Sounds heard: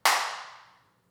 clapping, hands